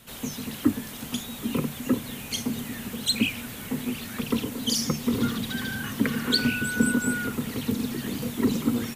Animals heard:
Red-cheeked Cordonbleu, Superb Starling